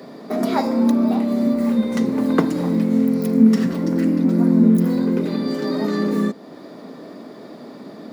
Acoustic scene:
crowded indoor